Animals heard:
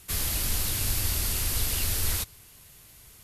Erckel's Francolin